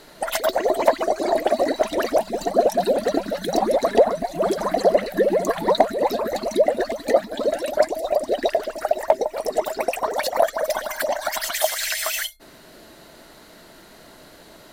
Bubbles Descend & Ascend
Long sequence using air can in glass of water descending into glass of water and also coming back up again